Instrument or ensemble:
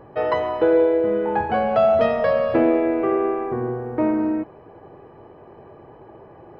solo piano